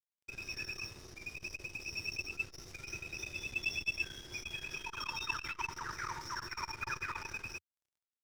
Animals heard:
Amazonian Grosbeak, Buff-breasted Wren, Solitary Black Cacique, Thrush-like Wren, White-throated Toucan